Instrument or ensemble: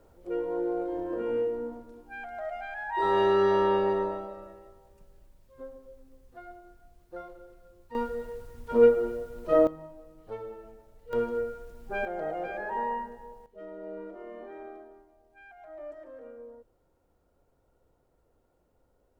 wind octet